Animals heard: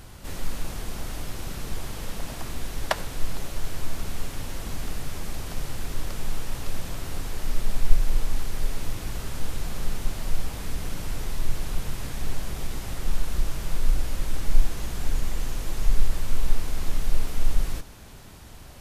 Black-and-white Warbler